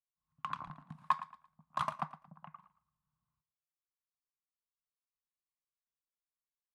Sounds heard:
crushing